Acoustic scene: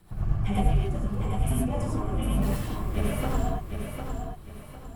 bus